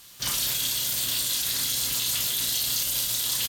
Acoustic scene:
kitchen